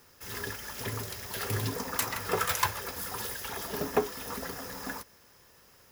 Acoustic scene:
kitchen